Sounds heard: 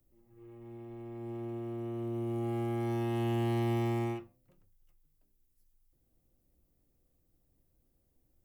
bowed string instrument, musical instrument, music